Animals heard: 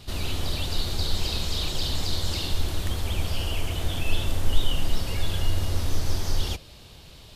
Chestnut-sided Warbler, Ovenbird, Red-eyed Vireo, Scarlet Tanager